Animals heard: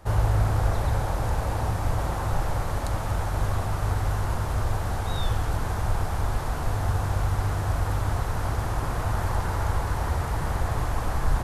Blue Jay